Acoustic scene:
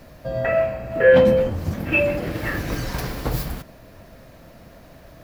elevator